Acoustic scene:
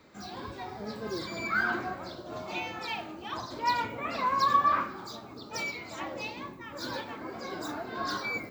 residential area